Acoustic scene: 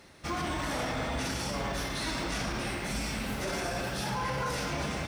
cafe